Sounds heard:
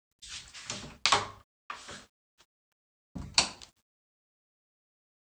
door open close, footsteps, light switch